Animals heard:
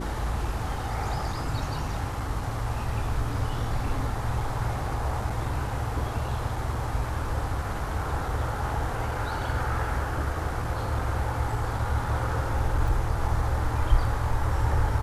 Yellow Warbler